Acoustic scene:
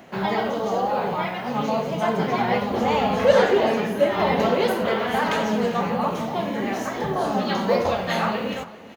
crowded indoor